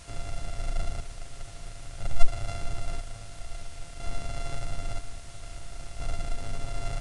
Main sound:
mosquito